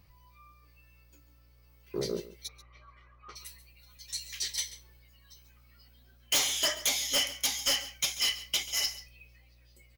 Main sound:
cough